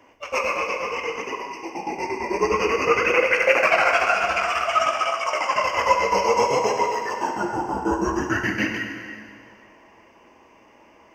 Super 8 Creature Attempt #1
I was watching Super 8 the other day and decided to try and make the sound of the monster.
voice, creature, super, creepy, scary, 8, sound, monster, monophonic